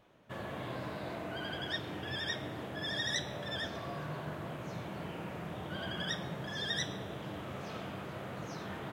20190323.kestrel.male.AB
A male Lesser Kestrel (Falco naumanni) screeching to a nearby female. City noise in background. Recorded in late afternoon on my rooftop, using Audiotechnica BP4025 into Sound Devices Mixpre-3 with limiters off.
birds, city, field-recording, hawk, kestrel, nature, screech, south-spain, spring